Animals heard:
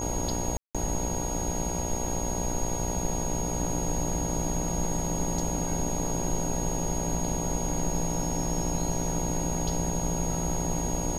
Black-throated Green Warbler